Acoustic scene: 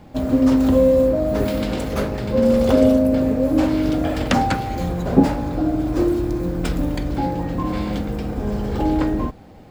restaurant